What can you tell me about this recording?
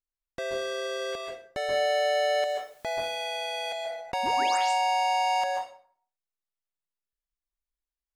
Race Start 8Bit
Simple progression of 4 chords to warm up.
I imagine this song before a race starts.
I'll love to hear you about.
warming, car, funny, start, warm, 8bit, heating, engine, simple, up, race, match, hype